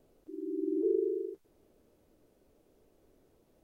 stockhausen reenactment, made in pd. The original was a fysical contruct, this was re-created in Pure Data